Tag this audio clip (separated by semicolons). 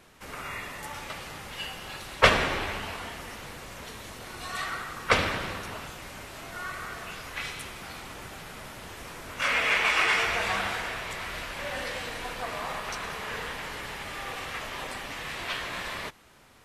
courtyard; ambience; engine; people; field-recording; poznan; car; poland; voices